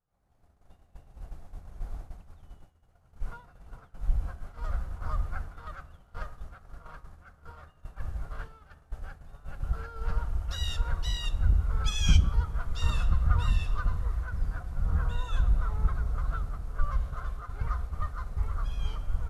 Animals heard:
Blue Jay, Canada Goose, Red-winged Blackbird